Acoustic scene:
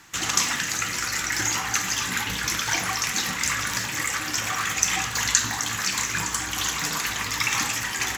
restroom